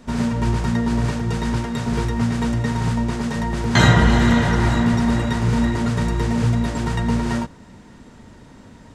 A jingle that could be used to indicate the start of a news program in any decent tv channel.